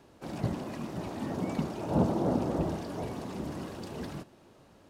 donder water
My first!!
Just some thunder with flowing water in the background and a bird doing some 'singing' ( I believe it's a blackbird).
bird, flowing-water